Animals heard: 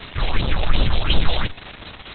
Hermit Thrush, Northern Parula, Red-eyed Vireo